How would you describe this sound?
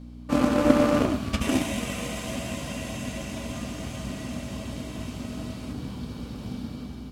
Tilt Train Compressor
Recording of a compressor working underneath a tilt train.
Recorded using the Zoom H6 Stereo Shotgun module.